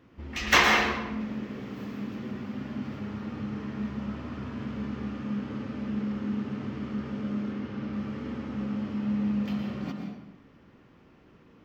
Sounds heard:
door open close